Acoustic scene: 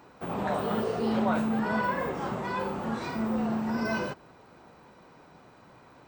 cafe